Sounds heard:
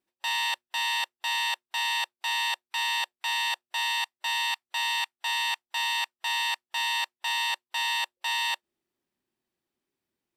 alarm